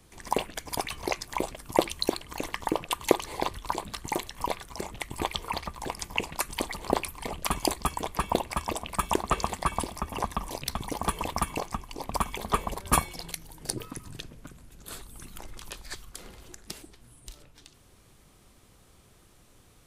eating and drinking dog
drinking, eating, drink, slurping, dog